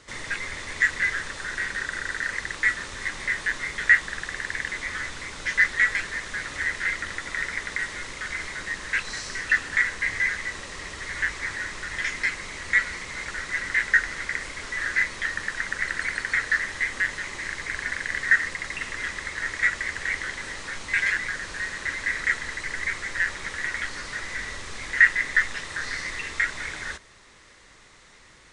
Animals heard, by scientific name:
Boana bischoffi, Sphaenorhynchus surdus